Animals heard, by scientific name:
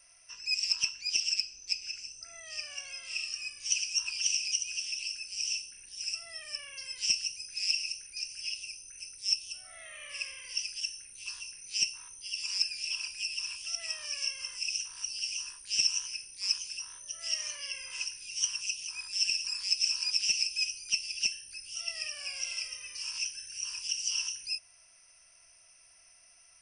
Dendropsophus minutus, Leptodactylus podicipinus, Physalaemus albonotatus, Scinax fuscovarius